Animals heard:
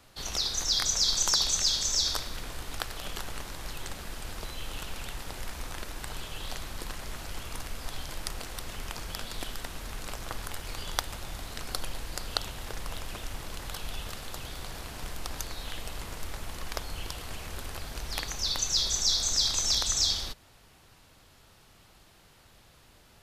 Eastern Wood pewee, Ovenbird, Red-eyed Vireo